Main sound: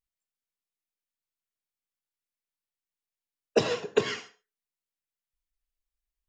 cough